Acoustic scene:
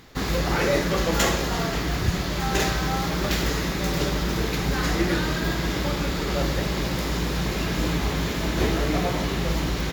cafe